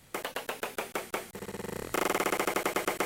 first experiment with LiveCut beta 0.8the new "Live BreakBeat Cutting tool"from mdsp @ Smartelectronix.. 4 bar jazz break treated with the warp mode(pt 2 of 2)
glitch, breakbeat